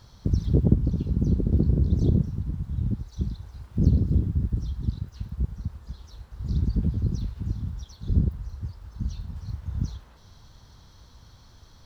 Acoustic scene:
park